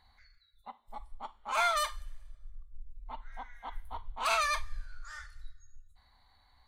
chicken clucking out an alarm call. Recorded on zoom recorder with the permission of the chicken.
chook, cluck, rooster